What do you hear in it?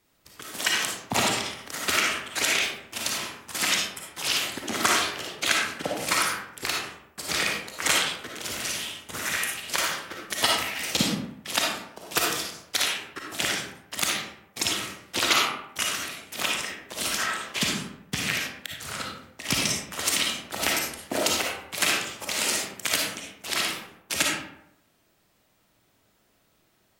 footsteps-mud
field-recording, footsteps